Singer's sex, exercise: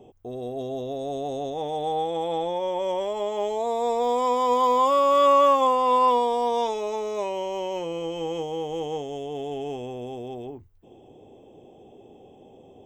male, scales